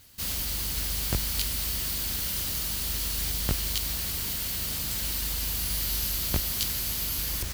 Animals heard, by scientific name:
Leptophyes albovittata